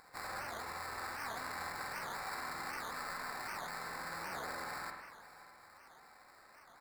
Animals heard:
American Goldfinch